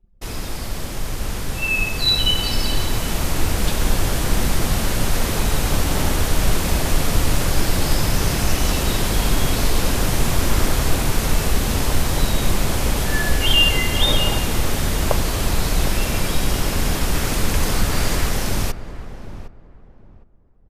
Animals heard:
Black-capped Chickadee, Black-throated Blue Warbler, Hermit Thrush